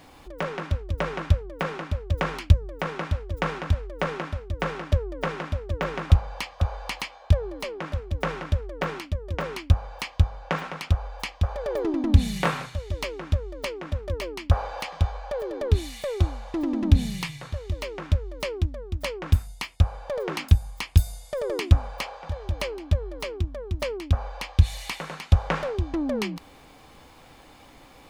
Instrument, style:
drum kit, rock